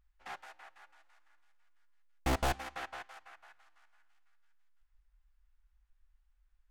Street Banger
This sound is made by the synth itself
Country, Edge, Electronic, Field, Film, Free, Motorway